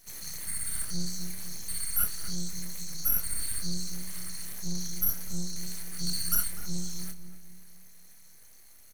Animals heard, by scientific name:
Scinax alter